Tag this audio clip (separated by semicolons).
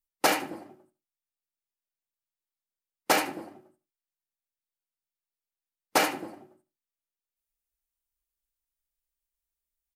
Table; Sydney; Slam; Ringtone; City; 21; Salute; Australian-Government